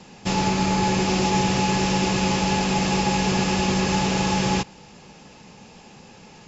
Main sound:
pump